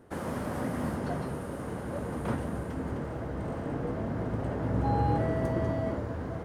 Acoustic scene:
bus